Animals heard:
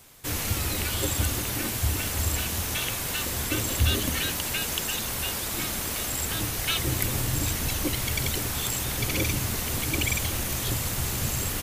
Blacksmith Lapwing, Egyptian Goose